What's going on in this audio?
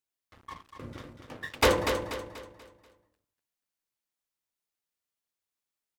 Appliance-Clothes Dryer-Door-Open-01
The sound of a clothes dryer door being open.
This file has been normalized and background noise removed. No other processing has been done.